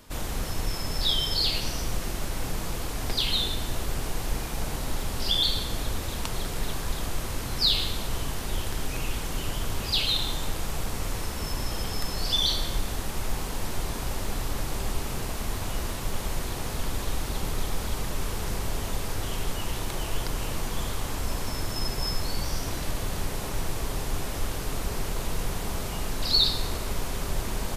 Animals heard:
American Robin, Black-throated Green Warbler, Blue-headed Vireo, Ovenbird